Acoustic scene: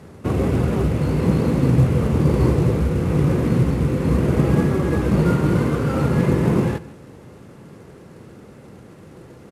subway